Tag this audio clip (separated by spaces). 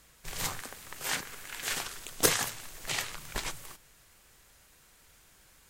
loud-footsteps Dirt-footsteps footsteps crunching gravel-footsteps walking